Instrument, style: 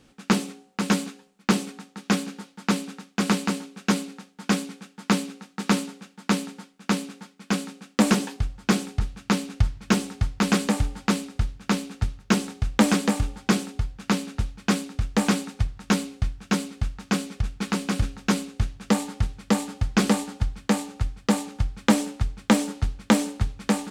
drum kit, rock